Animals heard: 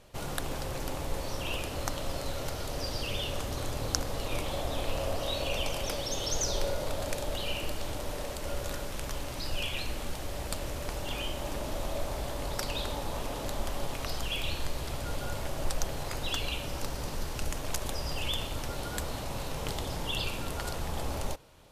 Black-throated Blue Warbler, Blue Jay, Chestnut-sided Warbler, Red-eyed Vireo